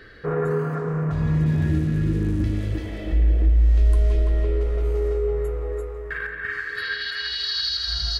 Layering/stretching sounds to insanity out of this Sound Pack located here.
This sound or sounds was created through the help of VST's, time shifting, parametric EQ, cutting, sampling, layering and many other methods of sound manipulation.
๐Ÿ…ต๐Ÿ† ๐Ÿ…ด๐Ÿ…ด๐Ÿ†‚๐Ÿ…พ๐Ÿ†„๐Ÿ…ฝ๐Ÿ…ณ.๐Ÿ…พ๐Ÿ† ๐Ÿ…ถ